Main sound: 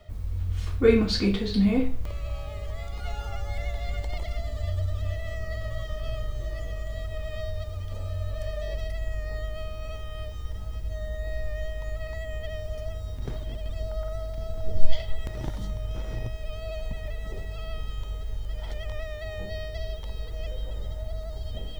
mosquito